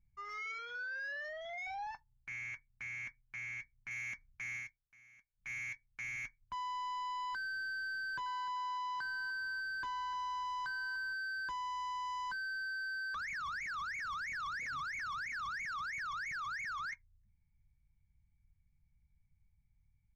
This is a recording of one of those annoying multi-toned car alarms.